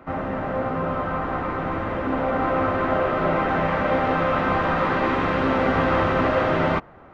A soundscape I did in MetaSynth.